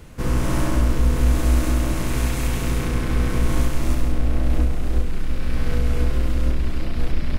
Sci-Fi - Effect - Hum 16
engine, interface, noise, spaceship, ui, circuits, power, fuse, whoosh, Sound-Effect, Sound-design, space, sfx, neon, drone, ambience, buzzing, hum, scifi, sci-fi, charging, electricity, buzz, soundscape, futuristic, transition, field-recording, swoosh, interference